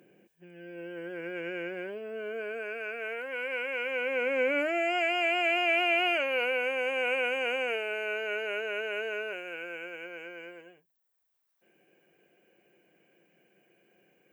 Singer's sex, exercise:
male, arpeggios